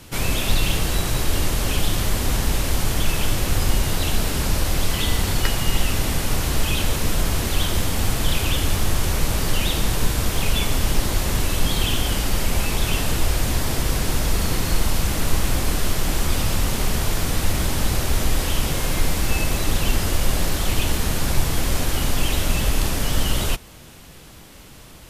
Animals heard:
Black-throated Green Warbler, Hermit Thrush, Red-eyed Vireo